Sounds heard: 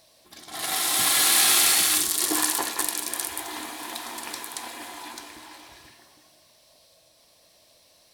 toilet flush, water, domestic sounds and home sounds